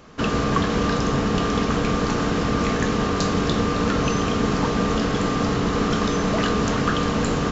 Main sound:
pump